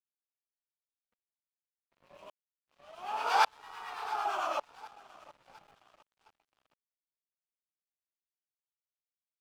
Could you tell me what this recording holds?
Men screaming
Recorded with a Zoom H2 in an auditorium with low reverberation.
A class of approx. 30 - 40 young men using their voice. Starting softly then slowly gaining power and after the climax decreasing their volume again.
screaming, group, voice, men